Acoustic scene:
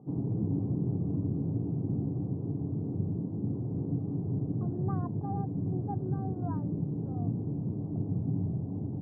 car